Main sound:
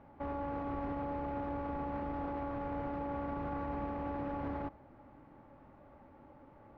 fan